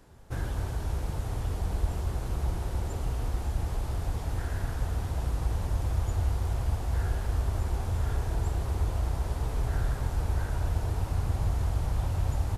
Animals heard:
American Crow, Black-capped Chickadee